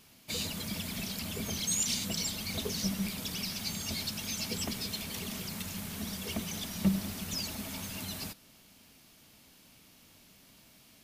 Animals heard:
Red-cheeked Cordonbleu